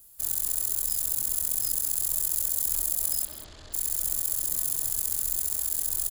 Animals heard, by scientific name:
Conocephalus fuscus